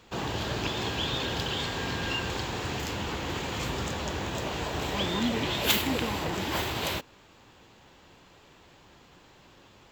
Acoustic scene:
park